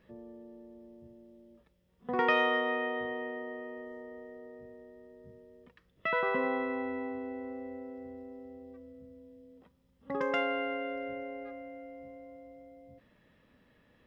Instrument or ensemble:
electric guitar